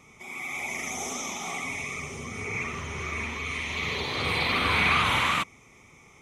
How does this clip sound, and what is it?
abstract modulated ufo atmosphere
alien, ufo